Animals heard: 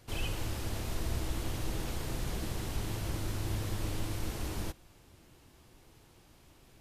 Red-eyed Vireo